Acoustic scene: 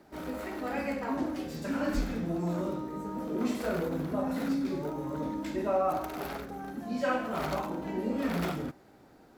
cafe